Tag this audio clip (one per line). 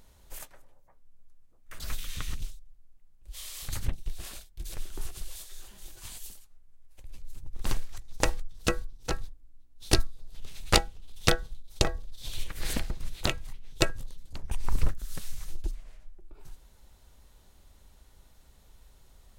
paper
rustle